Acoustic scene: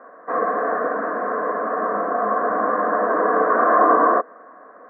street